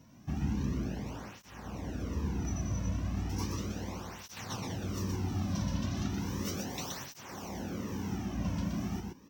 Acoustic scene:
bus